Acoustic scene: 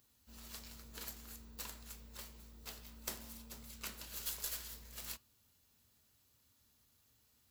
restroom